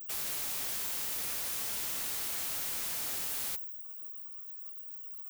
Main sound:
mosquito